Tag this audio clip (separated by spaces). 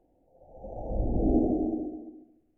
whoosh woosh swoosh funky transition morph cinematic